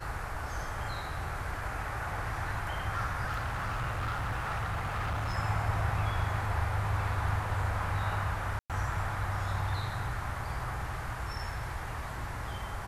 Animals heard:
American Crow, Gray Catbird